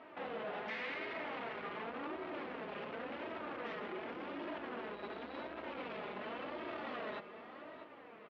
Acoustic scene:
subway station